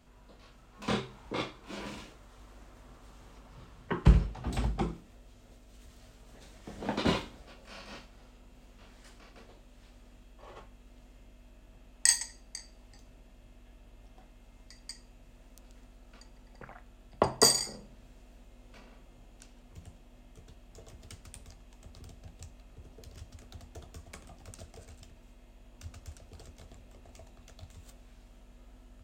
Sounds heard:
cutlery dishes, keyboard typing, window open close